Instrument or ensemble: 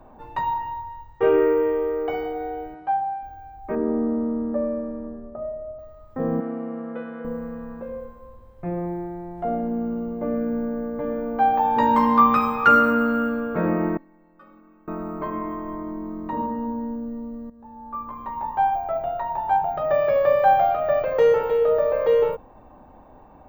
solo piano